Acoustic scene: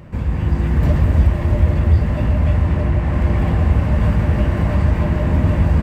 bus